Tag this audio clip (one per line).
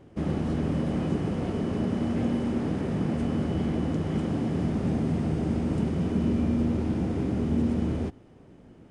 plane
cabin
take-off
airplane